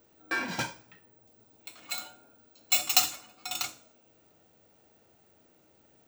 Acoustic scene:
kitchen